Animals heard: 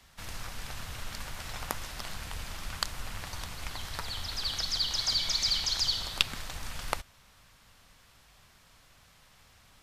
Ovenbird, Pileated Woodpecker